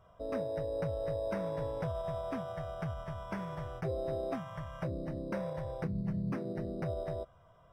8 bit game loop 009 simple mix 3 long 120 bpm
bpm, synth, gameloop, free, loop, nintendo, loops, 8-bit, 120, 8-bits, 8, sega, electronic, gamemusic, bit, beat, 8bitmusic, electro, drum, game, gameboy, music, bass, josepres, mario, 8bit